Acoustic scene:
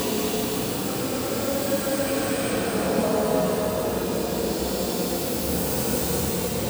crowded indoor